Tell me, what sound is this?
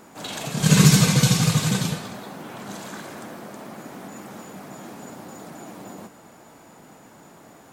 This is a female and male alligator mating pair. The "snoring" bellow that is quieter and comes first is the female. The "loud belching" bellow that is accompanied by water-shaking upward from the alligator's slightly-submerged back is the male. There are several of each, they take turns, although the male gets in the last "word." This pair lives in SW Florida at the Calusa Nature Center. Credit: Calusa Nature Center Planetarium
bellowing-alligators, ambient